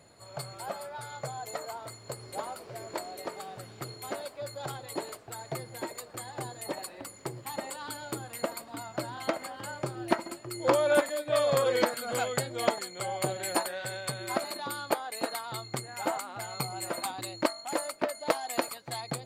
Hare Krishnas up close
Recorded on Marantz PMD661 with Rode NTG-2.
Two Hare Krishnas get up close while chanting in London on a busy afternoon.